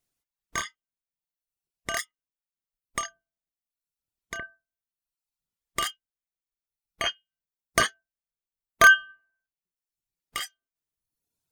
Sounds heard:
chink and clink, glass